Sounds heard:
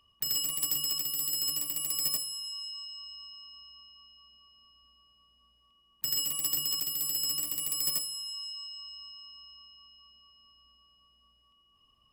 telephone, alarm